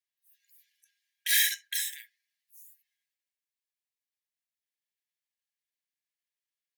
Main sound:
cough